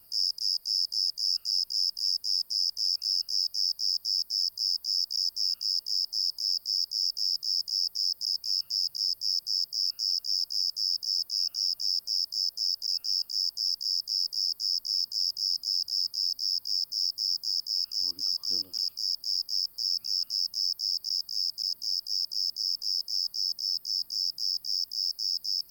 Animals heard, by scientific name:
Eumodicogryllus bordigalensis